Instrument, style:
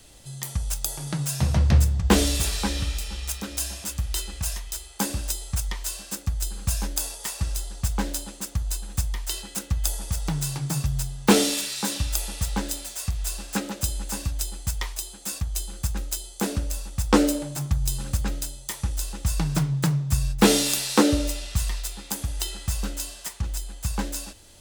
drum kit, afrocuban